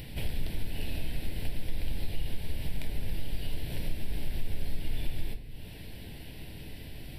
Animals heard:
Red-eyed Vireo